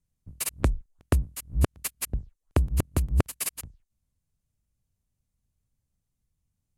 7 drumloops created with korg monotron @ recorded with ableton!